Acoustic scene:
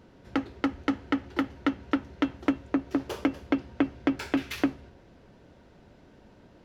kitchen